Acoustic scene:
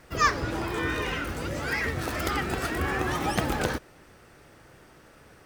park